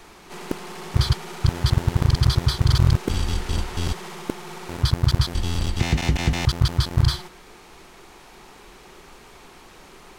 Noise Max 3
Some lovely crunchy noise, made with Max